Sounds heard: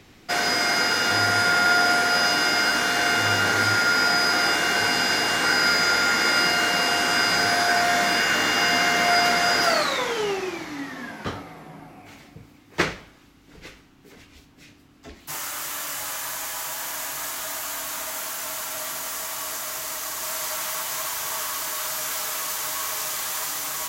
footsteps, running water, vacuum cleaner